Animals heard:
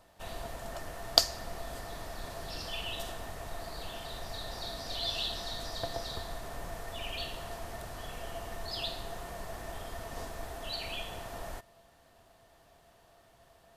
Ovenbird, Red-eyed Vireo